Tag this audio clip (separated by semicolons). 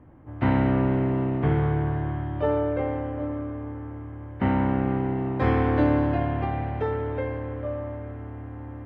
Loop; Piano; Old-school; Intro